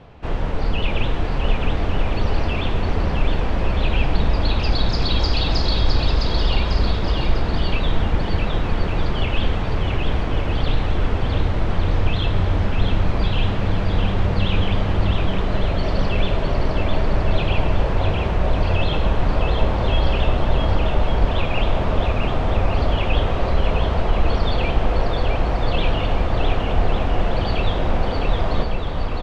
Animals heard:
Eastern Wood pewee, Ovenbird, Red-eyed Vireo